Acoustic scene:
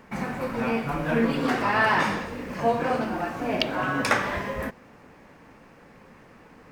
crowded indoor